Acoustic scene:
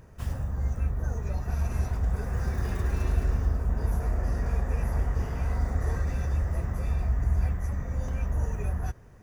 car